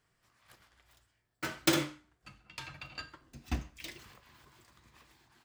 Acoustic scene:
kitchen